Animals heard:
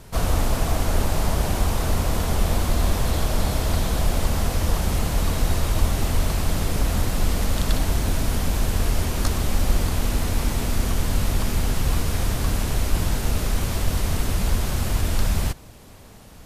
Ovenbird